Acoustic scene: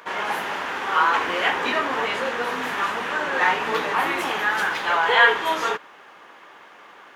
restaurant